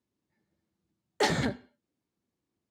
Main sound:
cough